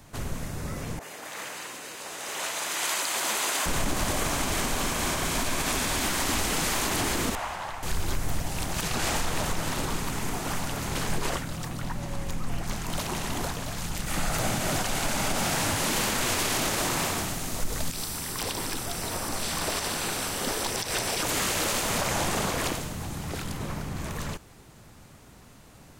Daytime on the Seven Mile Beach in Negril, Jamaica. Small waves break, there is a powerboat passing.